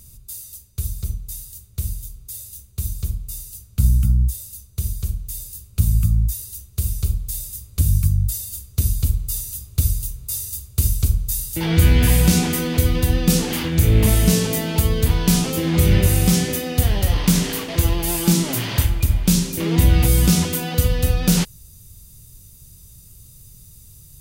Test guitar solo. Bright noise as artifact of notebook mic input AGC (Automatic gain control) Made in the imposition of a previously recorded.
Recorded: 20-10-2013
Notebook: Aspire-5742G, Windows 7, asio4all driver, Sonar X2, noise gate and VOX plug-ins.
Guitar: Squier Stratocaster, South Korea, early 1990, with pickup Saymour Duncan at bridge position. Very very old strings. Guitar connected directly to notebook mic input.